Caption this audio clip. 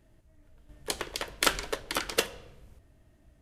This sound is when someone takes soap in the bathroom to clean its hands.
UPFCS12, campus-upf, bathroom